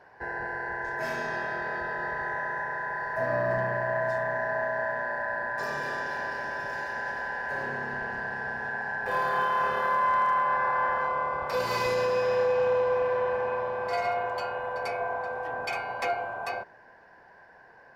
sound sculpture noise troy ohio004
Michael Bashaw of Puzzle of Light. Wind was resonating the strings and you can hear sirens and traffic noise throught the frame.
lowstrings, sculpture